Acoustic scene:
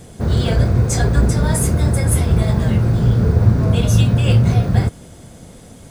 subway